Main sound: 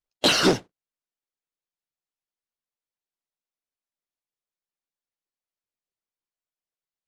cough